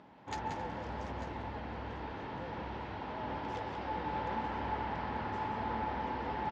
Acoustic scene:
car